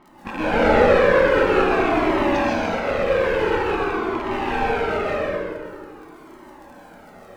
AMB S Dog-Park Busy 005
I recorded a busy dog park in Los Angeles from several different angles. Lots of dogs playing and barking. Lots of owners calling out, etc.
Recorded with: Sound Devices 702t, Beyer Dynamic MC930 mics
ambiance, barking, city, dog-park, dogs, people, pets, playing, walla